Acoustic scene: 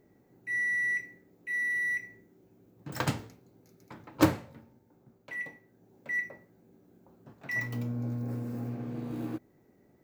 kitchen